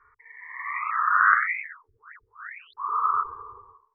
drawn synthesis
edited, sample, synthesis